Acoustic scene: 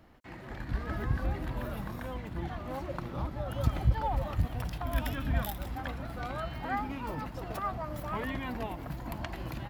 park